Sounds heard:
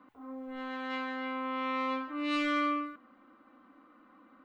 brass instrument, musical instrument, music